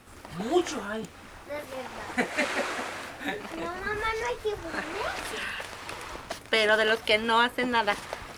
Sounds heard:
boat and water vehicle, vehicle